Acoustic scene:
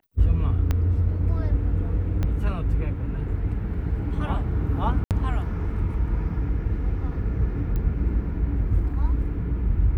car